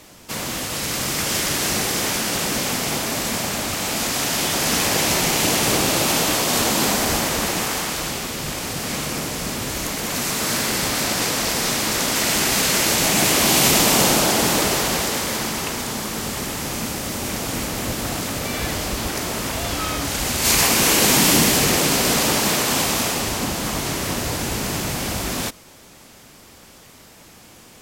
waves beach med4
waves beach medium intensity
beach, medium, waves